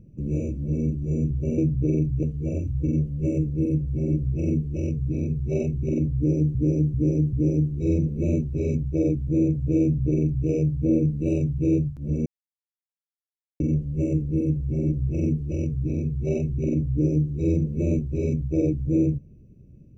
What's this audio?
Humming Magical Orb
Magical Humming Ambiance.
background-noise, dnd, dragons, dungeons, dungeonsanddragons, hum, humming, magic, opening, orb, portal, spell, warp, warped